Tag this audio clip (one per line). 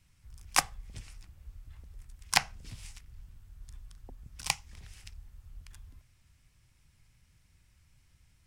GARCIA
goo
live-recording
Mus-152
putty
SAC
slime